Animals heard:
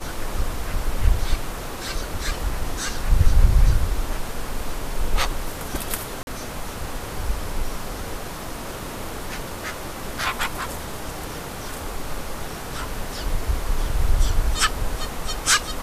Steller's Jay